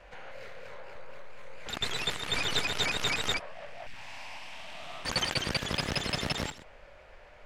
2-bar ambient pad with a glitchy foreground that varies slightly in pitch
2-bar, ambient, click, electronic, glitch, industrial, pad, pitched, processed, rhythmic, sound-design